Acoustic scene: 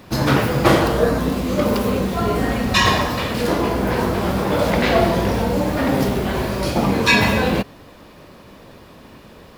crowded indoor